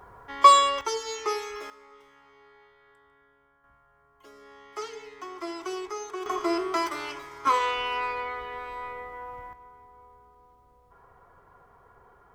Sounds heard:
plucked string instrument, musical instrument, music